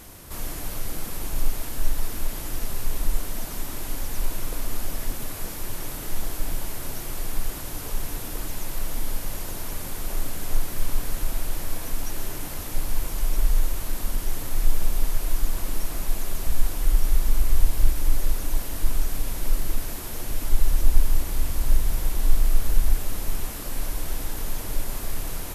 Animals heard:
American Pipit, White-crowned Sparrow